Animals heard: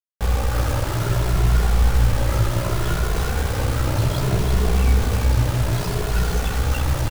American Crow, Gray Catbird